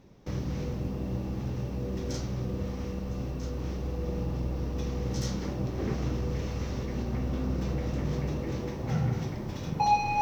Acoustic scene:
elevator